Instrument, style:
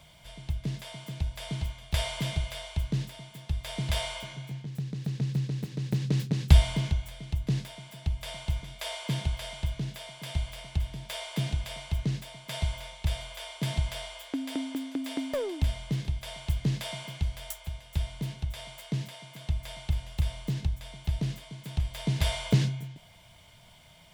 drum kit, afrocuban